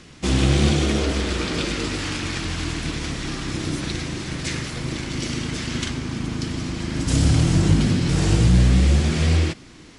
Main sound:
car